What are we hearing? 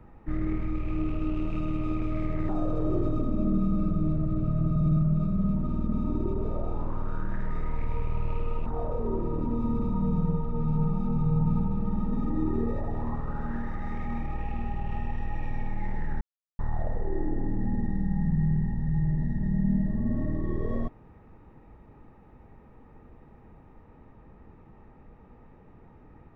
a kind of pad or drone, texture... I don't know.... close your eyes and travel through space!
4 Synthesizers used... subtractive synthesis, fm synthesis, some effects....